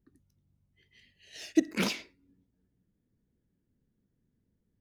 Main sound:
sneeze